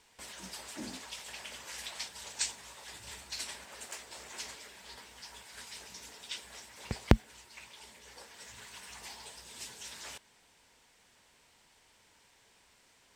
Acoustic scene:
restroom